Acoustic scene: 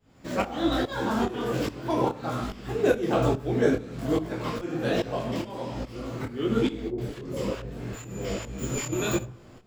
cafe